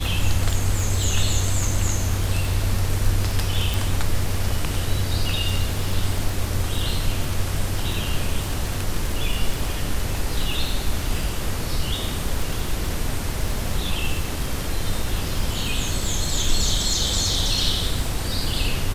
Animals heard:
Black-and-white Warbler, Hermit Thrush, Ovenbird, Red-eyed Vireo